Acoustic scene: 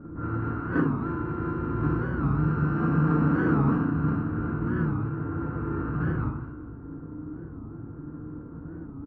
bus